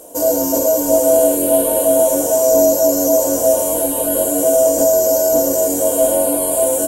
The intense and violent, yet muted sounding of a complex digital whistle.
I am a software engineer specializing in low-code development, with a strong focus on building secure, scalable applications using Quickbase and cloud-integrated automation platforms.
intense, digital, whistle, muted